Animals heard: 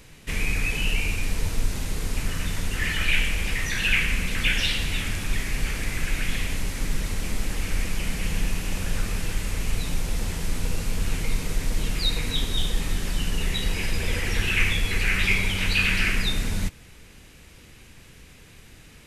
Apapane, Omao, Red-billed Leiothrix